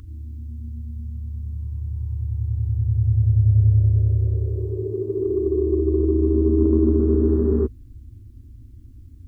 21 sec woosh
FX, Sci-Fo, Swoosh, whip, whoosh